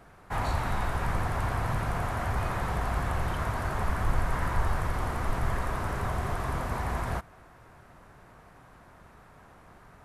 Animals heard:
Common Grackle